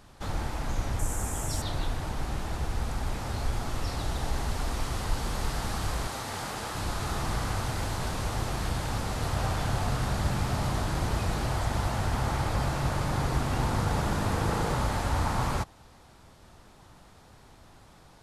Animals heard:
American Goldfinch, Gray Catbird